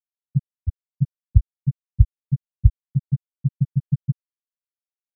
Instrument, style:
drum kit, rock